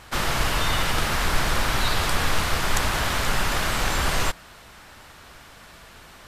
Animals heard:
Blackburnian Warbler, Blue-headed Vireo, Wood Thrush